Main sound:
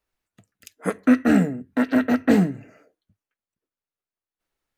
throat clearing